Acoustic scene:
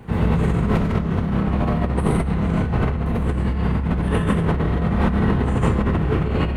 subway